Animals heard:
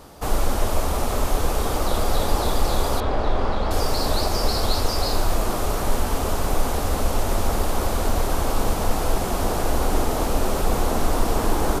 Common Yellowthroat, Ovenbird